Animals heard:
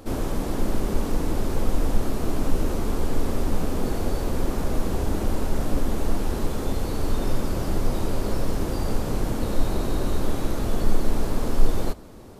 Black-throated Green Warbler, Winter Wren